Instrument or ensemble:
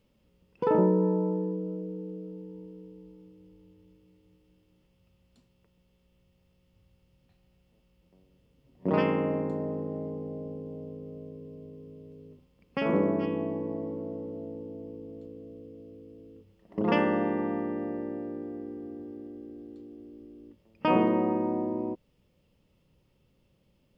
electric guitar